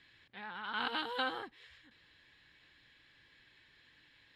a sound of exasperation
exclamation, exasperated, sigh